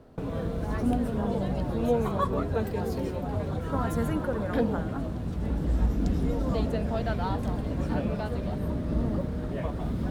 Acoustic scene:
subway